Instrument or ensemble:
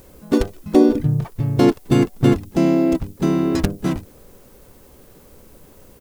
acoustic guitar